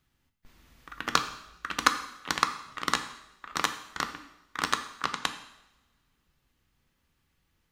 Tapping on wooden desk with fingernails
drumming, nails, scratching, fingernails, tapping, OWI, rhythm, wooden